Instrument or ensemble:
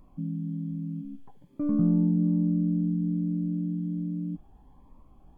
electric guitar